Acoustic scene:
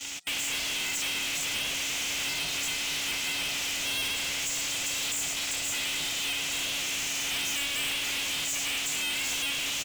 subway